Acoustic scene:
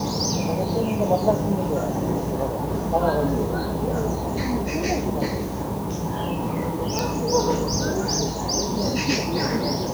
park